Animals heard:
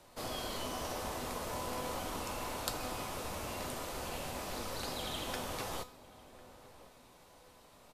American Robin, Black-throated Blue Warbler, Blue Jay, Mourning Warbler, Red-eyed Vireo